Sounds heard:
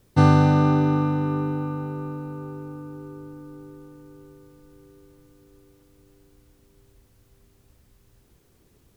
acoustic guitar, strum, guitar, plucked string instrument, musical instrument, music